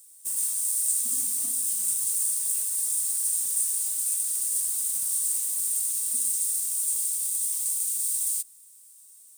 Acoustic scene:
restroom